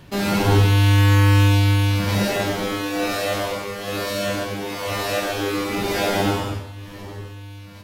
Loud sine wave sample with flange and phase changes,
and then processed with the harmonic generator in the
Audacity.